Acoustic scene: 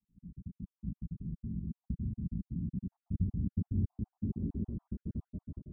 park